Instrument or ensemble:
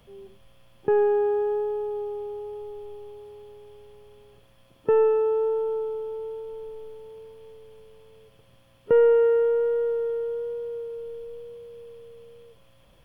electric guitar